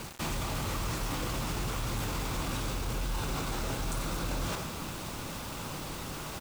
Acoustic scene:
residential area